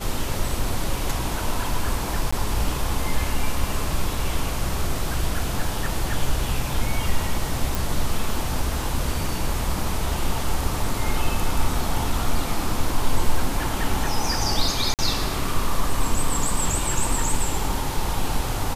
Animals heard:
American Robin, Black-and-white Warbler, Chestnut-sided Warbler, Red-eyed Vireo, Wood Thrush